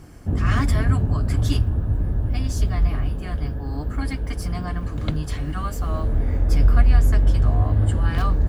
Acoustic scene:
car